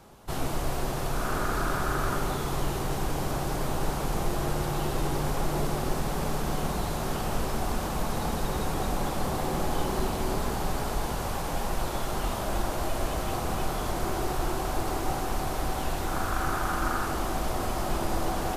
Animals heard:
Blue-headed Vireo, Hairy Woodpecker